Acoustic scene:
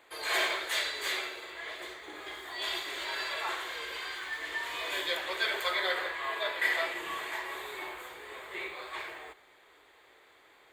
crowded indoor